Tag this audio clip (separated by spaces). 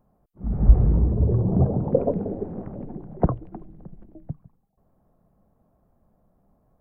under-water bubbles ocean